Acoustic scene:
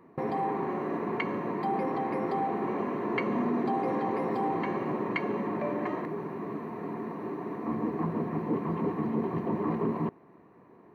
car